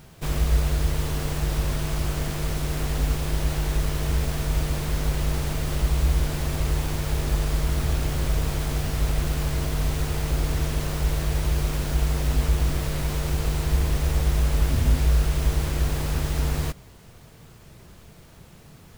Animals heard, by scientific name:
Chorthippus dichrous